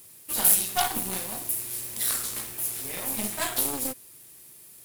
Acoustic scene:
crowded indoor